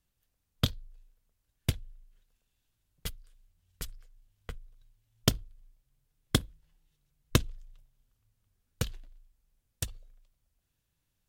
Blunt Force Trauma (Clean and Juicy)
We stabbed some melons to make sound effects for someone being stabbed by a knife.